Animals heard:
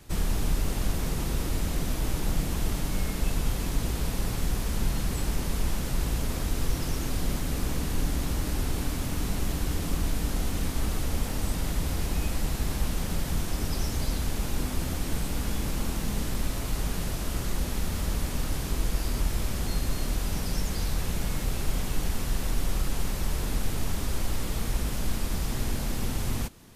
Black-throated Green Warbler, Hermit Thrush, Magnolia Warbler